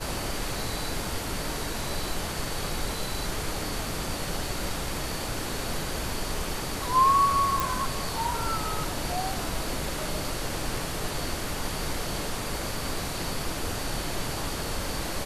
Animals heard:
Common Potoo